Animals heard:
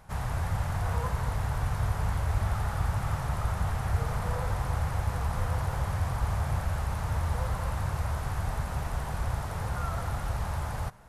Canada Goose